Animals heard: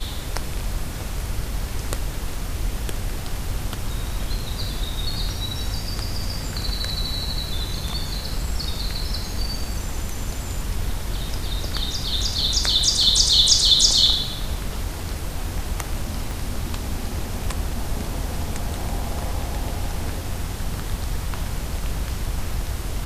Ovenbird, Winter Wren